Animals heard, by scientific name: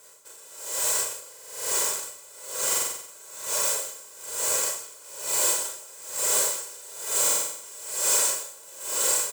Platycleis albopunctata